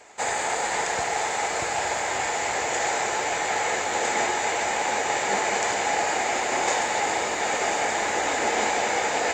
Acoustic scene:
subway